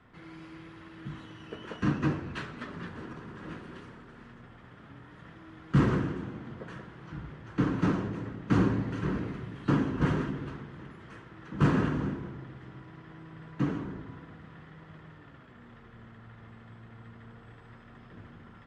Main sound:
truck